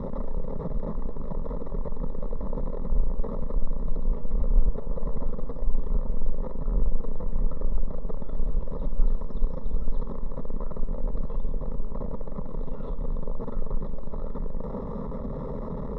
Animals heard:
American Crow, Ovenbird, Red-eyed Vireo